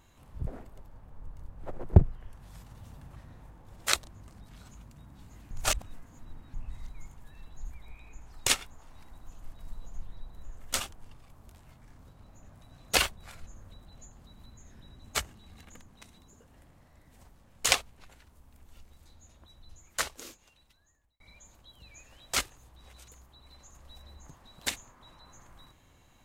Digging a grave!
digging, earth, field-recording, gardening, grave, sun